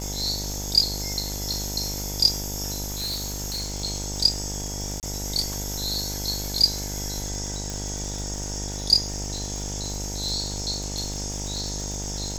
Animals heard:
Blue-crowned Trogon, Hauxwell's Thrush, Rufous-fronted Antthrush